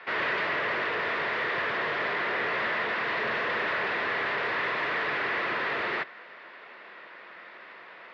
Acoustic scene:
street